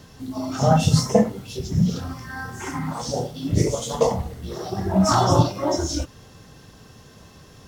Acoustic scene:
crowded indoor